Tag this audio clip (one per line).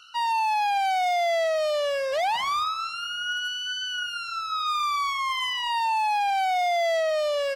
Fire-Engine
siren
fire-siren
Fire-truck